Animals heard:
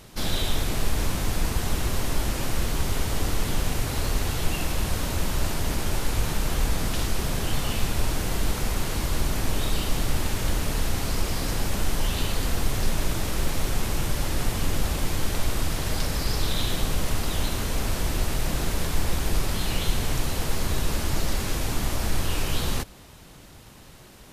Mourning Warbler, Red-eyed Vireo